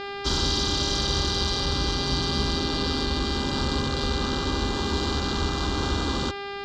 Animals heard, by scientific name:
Neotibicen lyricen